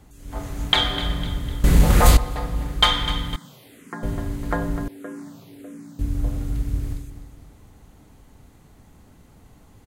Exploration of the handrail eco, that keeps up with the stairs. Sound produced with the touch of the finger touching with different duration and speed in the handrail.
handrail, public-space, field-recording